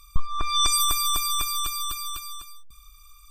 six sense01
animation, movie